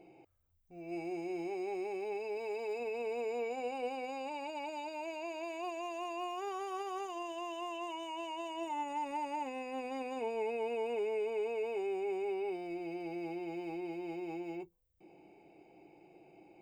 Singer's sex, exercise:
male, scales